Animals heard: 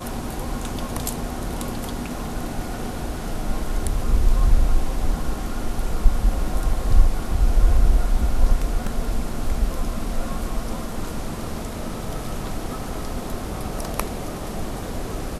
Canada Goose